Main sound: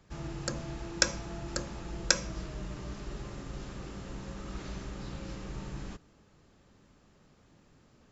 valve